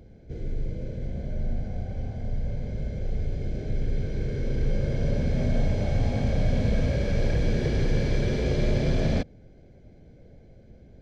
Medium-heavy spaceship fly-by
Sound of a medium-heavy spaceship flying by. Made with Serum, HOFA MS-Pan and Tritik Krush.
I uploaded the source material before panning and distortion as well, so you can build your own fly-by. If you want the same distortion settings, just use the init patch in Krush and turn up the Drive to about 60% and Crush to 30%, adjust to taste.
spaceship, exhaust, fly-by, drone, hover, futuristic, engine, sounddesign, medium-heavy, sound-design, alien, future, space, sci-fi, fly